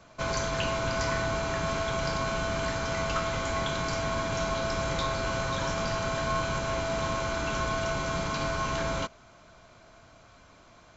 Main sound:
pump